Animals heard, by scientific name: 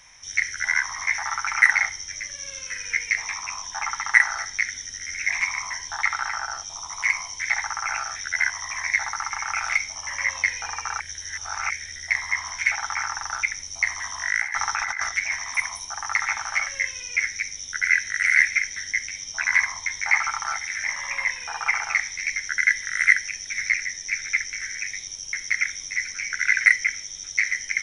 Phyllomedusa sauvagii, Physalaemus albonotatus, Pithecopus azureus